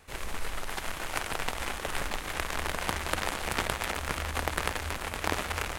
Rain on umbrella
field-recording, rain